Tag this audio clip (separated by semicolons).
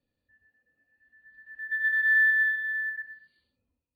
harsh; microphone; noise; oscillating; squeal